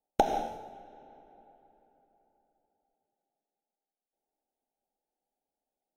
forehand close
Synthetic tennis ball hit, forehand, performed by the player.